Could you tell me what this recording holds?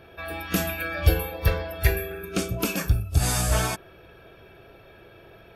Agent (Intro Music)
ACTION, ADVENTURE, CINEMATIC, INVESTIGATE, MISSION, SPY